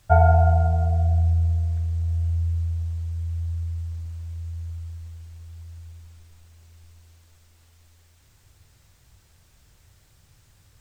Gong - percussion 13 02
Gong from a collection of various sized gongs
Studio Recording
Rode NT1000
AKG C1000s
Clock Audio C 009E-RF Boundary Microphone
Reaper DAW
bell, chinese, clang, drum, gong, hit, iron, metal, metallic, percussion, percussive, ring, steel, temple, ting